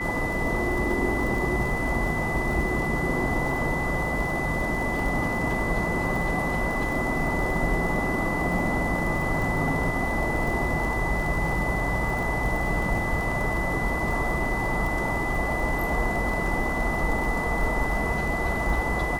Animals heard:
Red-bellied Woodpecker